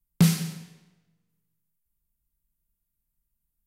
Sd DWEdgeFat
A single hit of a 7 x 14" DW Edge snare drum. Recorded with a Beyerdynamic M201 mic. Sounds even better if you pitch shift it lower!